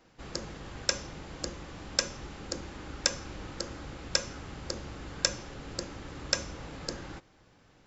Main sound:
valve